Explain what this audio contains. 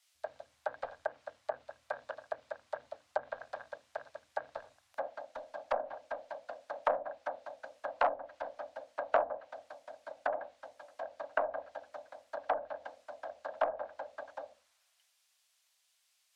short rhytm and drum bits. Good to have in your toolbox.